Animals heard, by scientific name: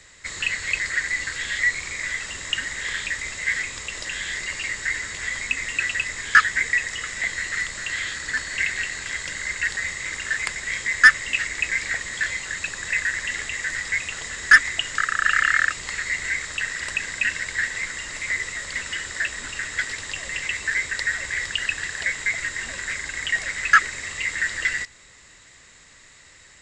Boana bischoffi, Elachistocleis bicolor, Physalaemus cuvieri, Scinax perereca, Sphaenorhynchus surdus